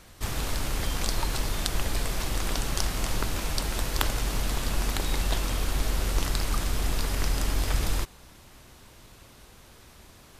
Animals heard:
Dark-eyed Junco, Hermit Thrush